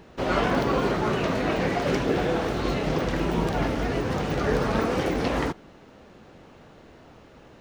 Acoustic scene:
subway station